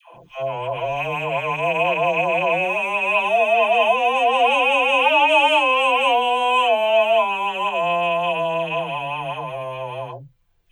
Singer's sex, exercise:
male, scales